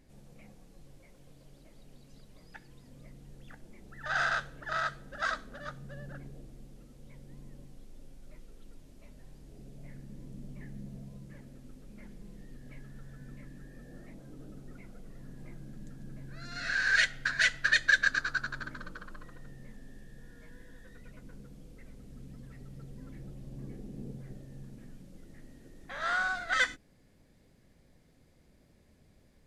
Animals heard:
Erckel's Francolin, Hawaii Amakihi